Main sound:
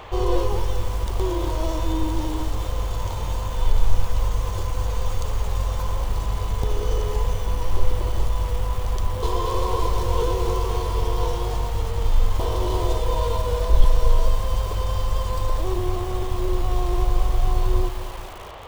mosquito